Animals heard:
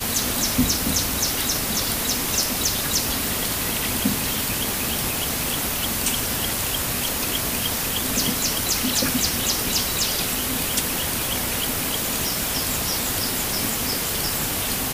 Red-fronted Prinia